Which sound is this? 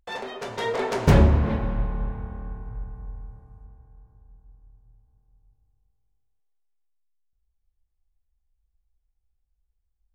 Game Over 8 (One wrong step)
A lot of effort and time goes into making these sounds.
Part of a piece of music I composed that I realized would work well for a game over jingle. I imagined hearing this when a character is climbing a mountain and makes a fatal misstep, but it could easily suit other purposes.
dylan-kelk, hit, orchestra-hit, audio-sting, game-over-theme, failure, dylan-kelk-sounds, dramatic-sting, dramatic-hit, game-over-music, climbing-fail, game-over, cinematic-hit, failure-sting, game-over-failure, lux-aeterna, sting, game-over-jingle